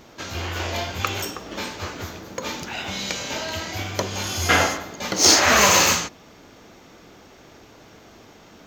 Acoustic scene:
restaurant